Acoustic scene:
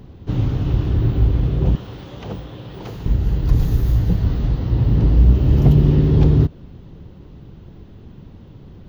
car